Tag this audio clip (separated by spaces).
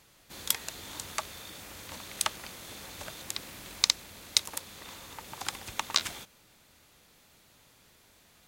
camera clunky hand held noise